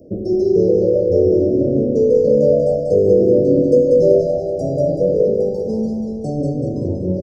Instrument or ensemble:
solo piano